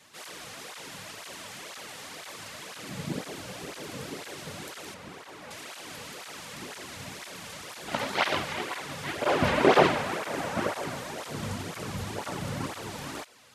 Heavy rain and thunder, recorded at the veranda of my house in a suburb of Cologne, Germany,June 1997, late afternoon. Stereo, Dat-recorder.